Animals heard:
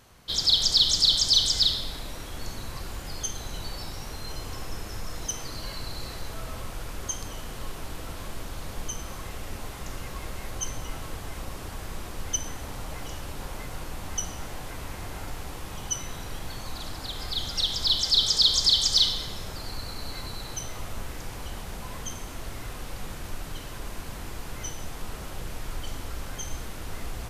Ovenbird, Rose-breasted Grosbeak, Winter Wren